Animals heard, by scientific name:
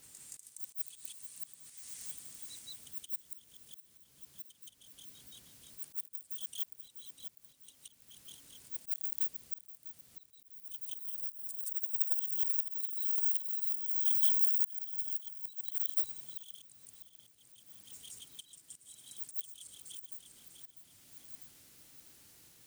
Odontura maroccana